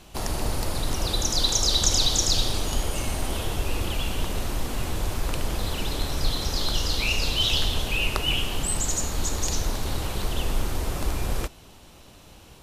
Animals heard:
Black-capped Chickadee, Blackburnian Warbler, Ovenbird, Red Squirrel, Red-eyed Vireo, Scarlet Tanager